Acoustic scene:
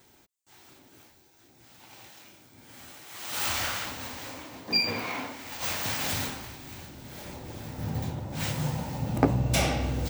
elevator